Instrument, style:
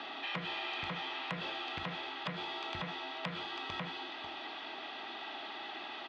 drum kit, rock